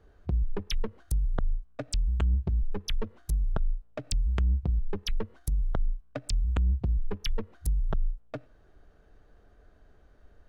MINIMAL PERC
loop minimal beat rhythm
beat, loop, minimal, rhythm